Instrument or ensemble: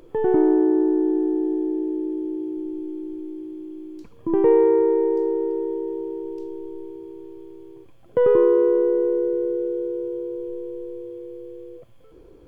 electric guitar